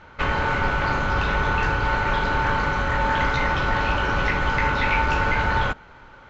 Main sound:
pump